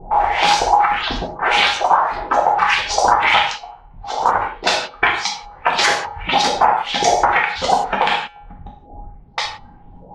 flipping through pages 1
a recording of flipping through pages of a book and a leaflet.
book, library, pages